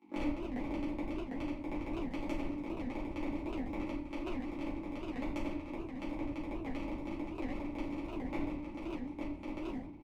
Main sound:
thunder